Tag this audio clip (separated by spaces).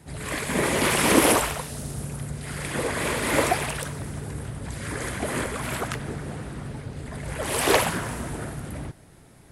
beach breaking-waves coast coastal crashing field-recording ocean relaxing river sea seaside shore sound-of-water splash splashing surf water water-crash Water-sound wave waves